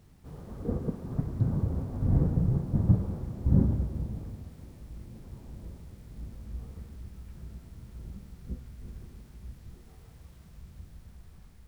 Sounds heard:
thunder, thunderstorm